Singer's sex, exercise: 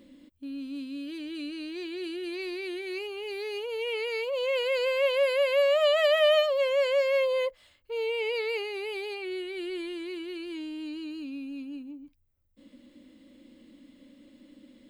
female, scales